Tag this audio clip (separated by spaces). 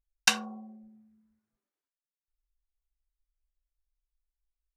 tom drum 1-shot multisample velocity